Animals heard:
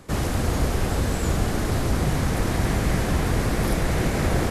Tufted Titmouse